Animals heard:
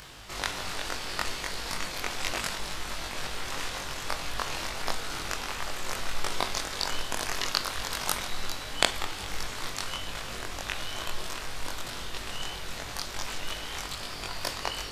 Pine Warbler, Unknown